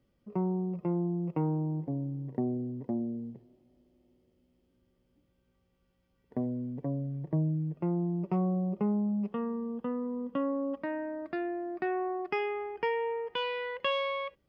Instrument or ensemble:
electric guitar